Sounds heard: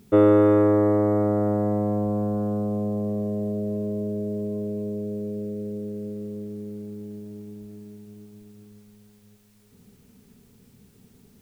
keyboard (musical), musical instrument, music